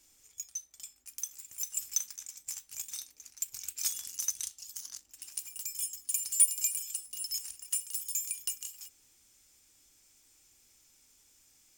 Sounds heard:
keys jangling, domestic sounds and home sounds